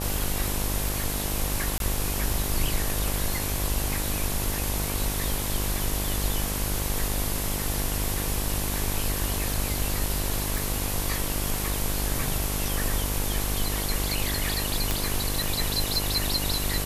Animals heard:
Hawaii Amakihi